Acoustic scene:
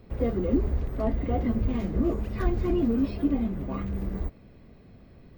bus